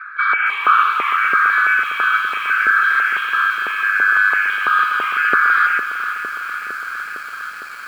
London Underground: train arriving at station, then leaving
Recorded on Marantz PMD661 with Rode NTG-2.
A london Underground train pulling into London Bridge station followed by the doors opening, then closing and finally, the train pulling out of the station.
Platform recording.
arrival, arrive, arriving, departure, Doors, field-recording, leave, leaving, London, London-Underground, people, platform, station, Subway, Train, Travel, tube, Underground